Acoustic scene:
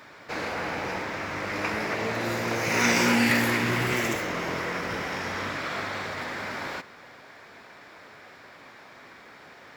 street